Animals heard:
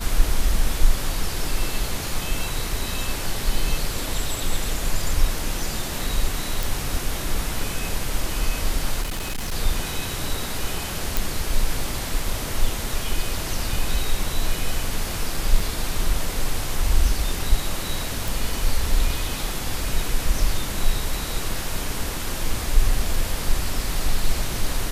Golden-crowned Kinglet, Mountain Chickadee, Red-breasted Nuthatch